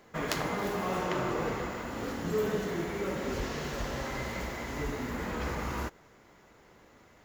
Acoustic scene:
subway station